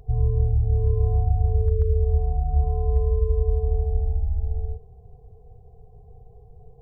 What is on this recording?
Low frequency rumble with a higher frequency drone (i guess you would call it)...
bass, drone, rumble